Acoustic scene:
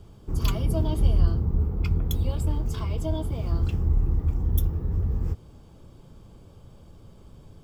car